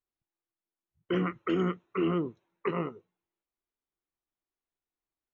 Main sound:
throat clearing